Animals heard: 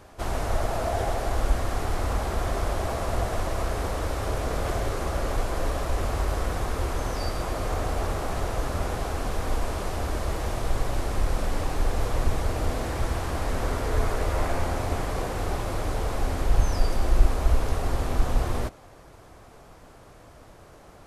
Red-winged Blackbird